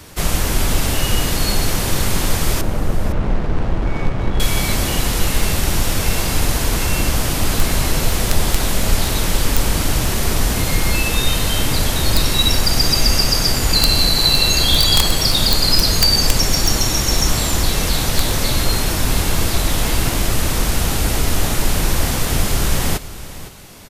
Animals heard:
Common Yellowthroat, Hermit Thrush, Ovenbird, Red-breasted Nuthatch, Winter Wren